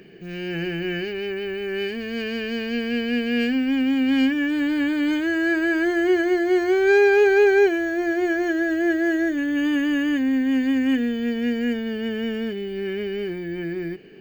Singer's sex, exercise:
male, scales